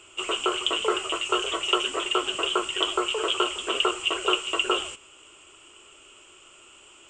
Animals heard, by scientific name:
Boana faber, Leptodactylus latrans, Sphaenorhynchus surdus